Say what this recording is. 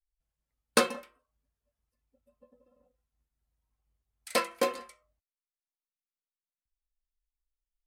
Throwing something into a bin,OWI
Throwing something away into a bin
bin, garbage, bottle, throw, rubbish, container, trash